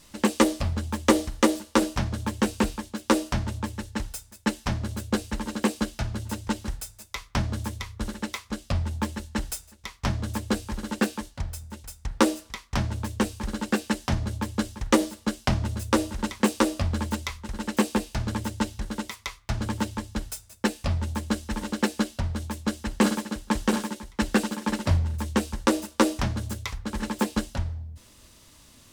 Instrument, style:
drum kit, latin